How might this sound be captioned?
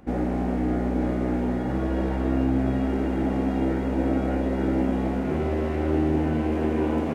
Dark Strings Music 01
Dark cello music made in Fl studio 12!
ambience, Ambient, Atmosphere, cello, Cinematic, creepy, Dark, Drone, Film, Free, Horror, Movie, soundtrack, spooky, string, strings, violin